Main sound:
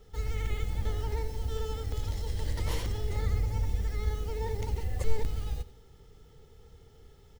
mosquito